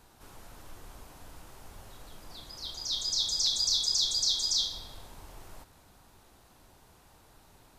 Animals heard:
Ovenbird